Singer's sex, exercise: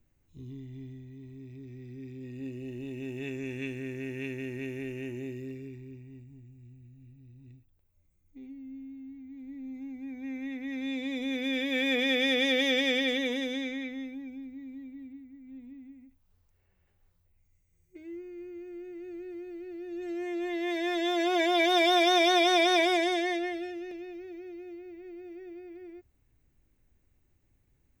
male, long tones